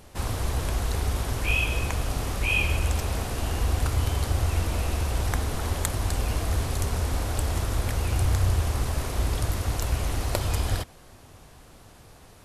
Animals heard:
Great Crested Flycatcher